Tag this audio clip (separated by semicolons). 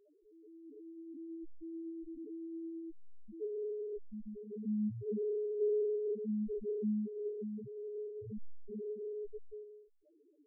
harmonics; guitar